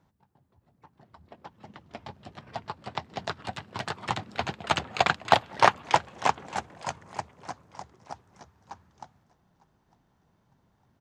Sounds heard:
livestock and farm animals and working animals, animal